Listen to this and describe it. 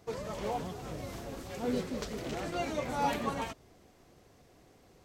weekly market [2]
The weekly market in Leipzig at the Sportforum. You can buy a lot of very cheap fruits and vegetables. A nice mixture of different cultures and people. You can hear mostly german and arabic speaking people, screaming, singing, talking ...
The loudest barker sell the most? Hm.
street, arabic, pitchman, melee, people, jam, barker, market, crowd, talking, screaming